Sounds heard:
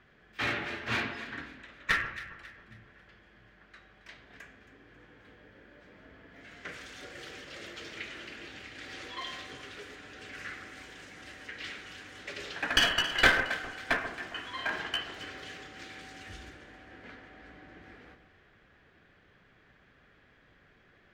cutlery dishes, microwave, phone ringing, running water